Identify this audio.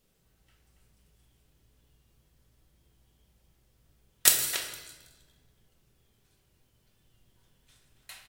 A larger glass bottle of approximately 1 quart closeup while being shot with bb's from 30 feet. I moved the propane grill midway between the microphone and myself and shot through the legs of the stand to baffle some of the gun percussive noise from the recording halfway through session. I did this to try and isolate more of the impact sounds on the bottle and for the added danger element.